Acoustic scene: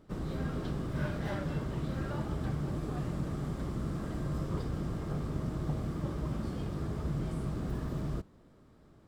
subway